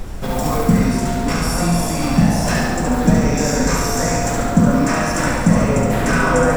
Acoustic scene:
restaurant